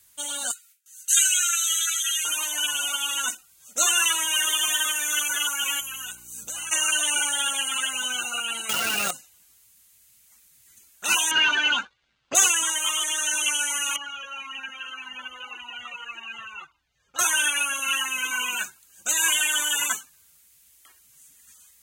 scream man
scream, human, ah, raw